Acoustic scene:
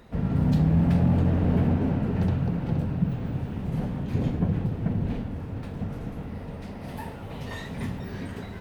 bus